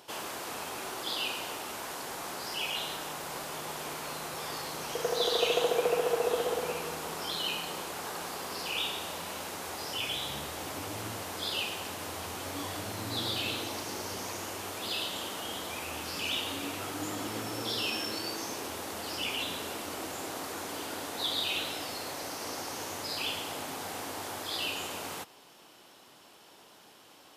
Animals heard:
American Robin, Black-throated Blue Warbler, Black-throated Green Warbler, Pileated Woodpecker, Red-eyed Vireo